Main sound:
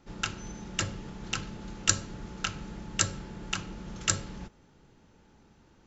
valve